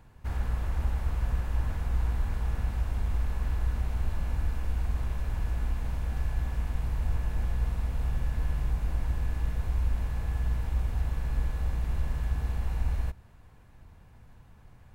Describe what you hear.
Night Cars
Nighttime car traffic, slight electrical hum in background.